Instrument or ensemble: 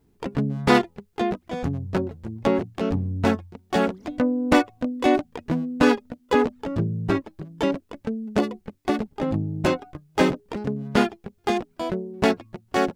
acoustic guitar